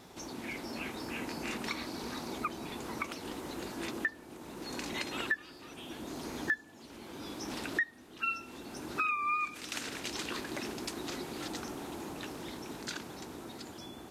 ag22jan2011t11
Recorded January 22nd, 2011, just after sunset.